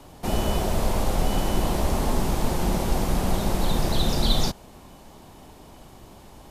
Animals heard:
Ovenbird, Red-breasted Nuthatch